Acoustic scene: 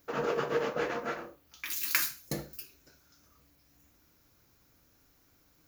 restroom